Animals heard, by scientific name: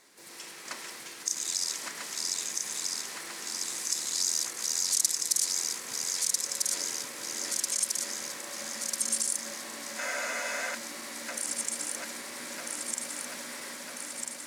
Chorthippus brunneus